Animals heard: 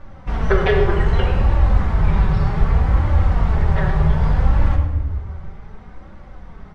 unidentified bird